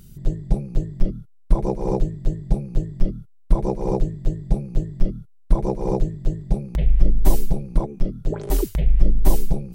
I created this vocal percussion loop using my voice, Hydrogen, and Audacity.